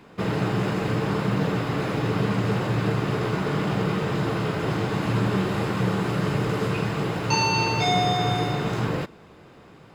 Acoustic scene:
elevator